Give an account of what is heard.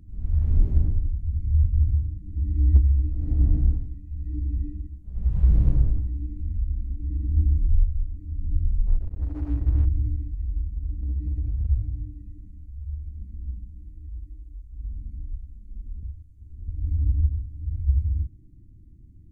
Two plates being scraped together by my webcam microphone, then I changed the pitch of the noise and played around with paulstretch in Audacity. Could be used for a horror or dark sci-fi setting.
Hey. I’ve moved my account.
Terror, Horror, Atmosphere, Scary, Evil, Halloween, Freaky